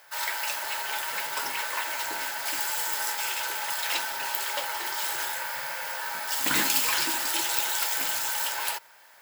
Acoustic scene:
restroom